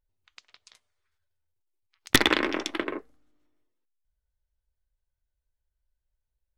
Rolling dices.
{"fr":"Dés 4","desc":"Lancer de dés.","tags":"de des lancer jouer jeu"}
dice, dumping, game, roll, rolling, rolls